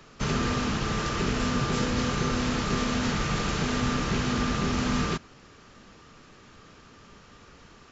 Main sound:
slide rail